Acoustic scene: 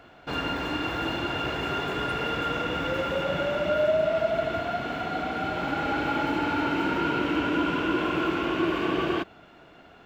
subway station